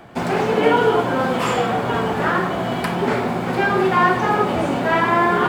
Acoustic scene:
cafe